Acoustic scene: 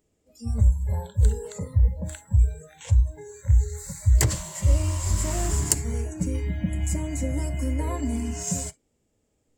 car